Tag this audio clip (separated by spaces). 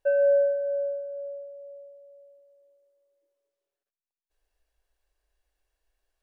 glass unusual wine crystal giant wineglass wine-glass clink bell